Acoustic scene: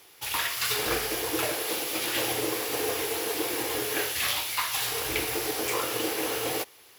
restroom